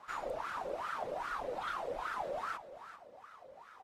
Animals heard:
Golden-crowned Kinglet, Western Tanager